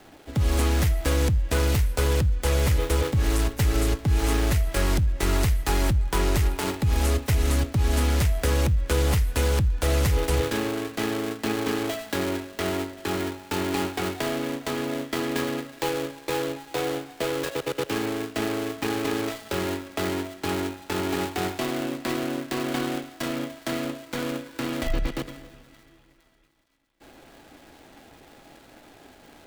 Teaser Background Music
Genre: Synth, Future Bass?
I did compose this on a game project and not accepted because it's not fitting to the game itself as I expected. Regarding to my composition, this should be a short and first version, I'm still thinking to change/improve the melody in the future.
anime, background, future-bass, game, melody, music, synth, teaser, video